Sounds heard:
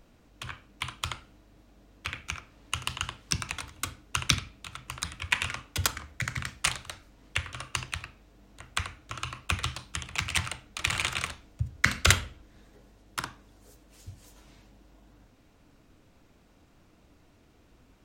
keyboard typing